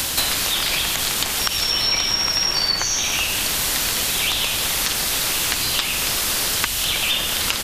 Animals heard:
Black-throated Green Warbler, Eastern Wood pewee, Red-eyed Vireo